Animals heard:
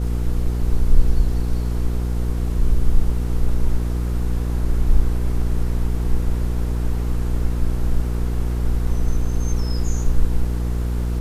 Black-throated Green Warbler, Yellow-rumped Warbler